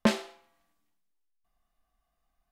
For each microphone choice there are ten velocity layers. The microphones used were an AKG D202, an Audio Technica ATM250, an Audix D6, a Beyer Dynamic M201, an Electrovoice ND868, an Electrovoice RE20, a Josephson E22, a Lawson FET47, a Shure SM57 and a Shure SM7B. The final microphone was the Josephson C720, a remarkable microphone of which only twenty were made to mark the Josephson company's 20th anniversary. Placement of mic varied according to sensitivity and polar pattern. Preamps used were Amek throughout and all sources were recorded directly to Pro Tools through Frontier Design Group and Digidesign converters. Final editing and processing was carried out in Cool Edit Pro.